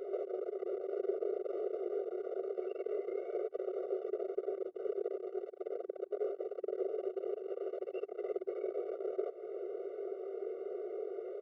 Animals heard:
Eastern Wood pewee, Pine Warbler